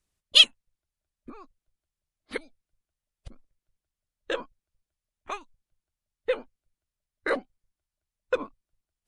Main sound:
speech